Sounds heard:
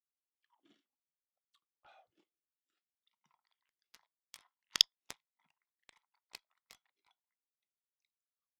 chewing and mastication